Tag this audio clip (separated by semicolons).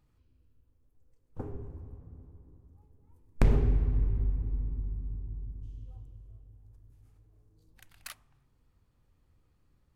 bang; echo; spooky